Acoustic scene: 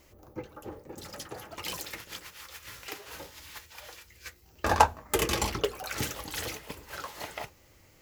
kitchen